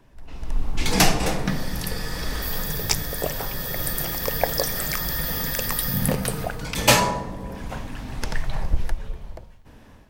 This sound is produced when we use the water pump of the library and drink water. This sound was recorded in the library of UPF in a silent environment and the recorder was near to the source.
campus-upf, drink, pump, UPF-CS13